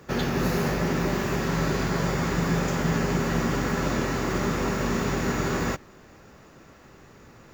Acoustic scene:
kitchen